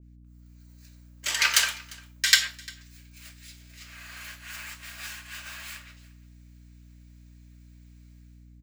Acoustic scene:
kitchen